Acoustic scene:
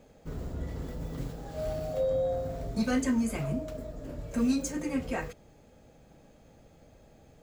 bus